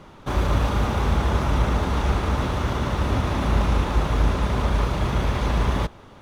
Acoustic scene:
street